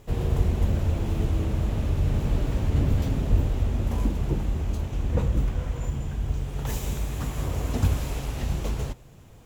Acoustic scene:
bus